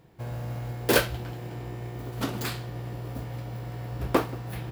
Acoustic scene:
kitchen